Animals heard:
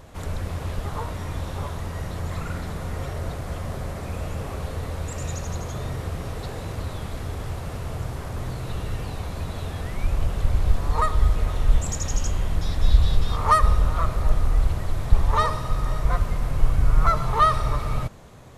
Black-capped Chickadee, Canada Goose, Northern Cardinal, Red-bellied Woodpecker, Red-winged Blackbird